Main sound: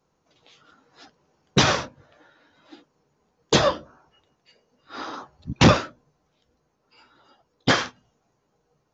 cough